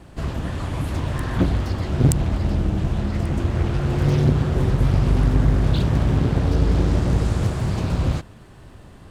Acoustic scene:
bus